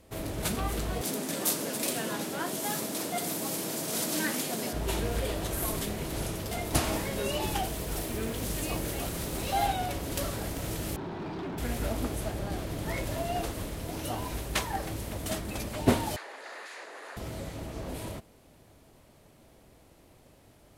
in the queue ...